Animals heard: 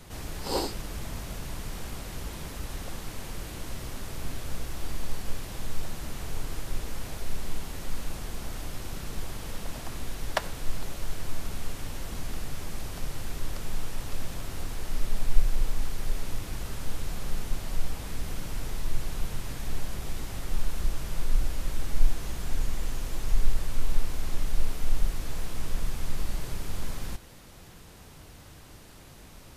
Black-and-white Warbler